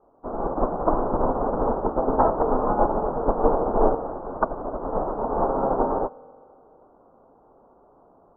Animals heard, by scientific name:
Chorthippus vagans